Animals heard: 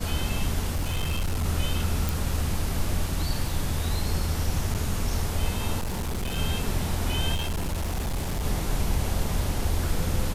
Eastern Wood pewee, Northern Parula, Red-breasted Nuthatch, Yellow-rumped Warbler